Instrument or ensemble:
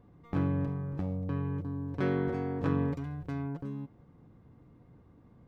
acoustic guitar